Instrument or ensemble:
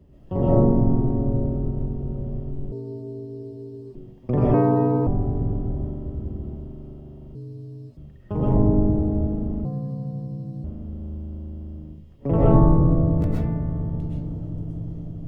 electric guitar